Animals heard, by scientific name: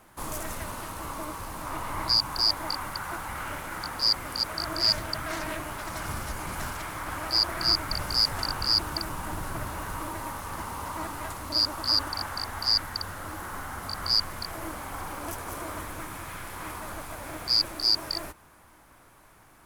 Eumodicogryllus bordigalensis